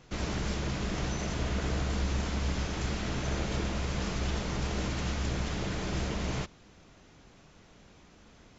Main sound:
fan